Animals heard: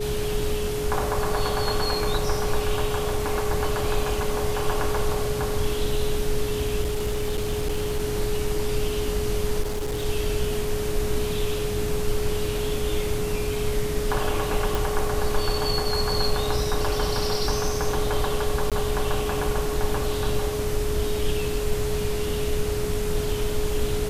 Black-throated Blue Warbler, Black-throated Green Warbler, Ovenbird, Red-eyed Vireo, Yellow-bellied Sapsucker